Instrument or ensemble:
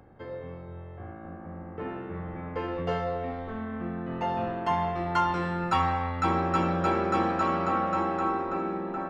solo piano